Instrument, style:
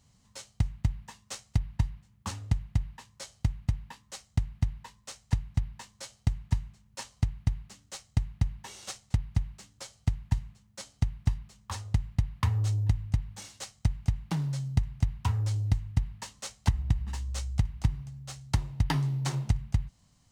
drum kit, latin